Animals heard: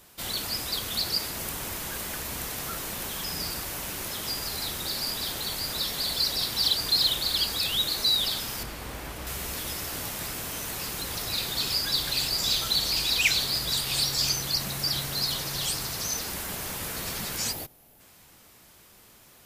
African Black-headed Oriole, Red-faced Crombec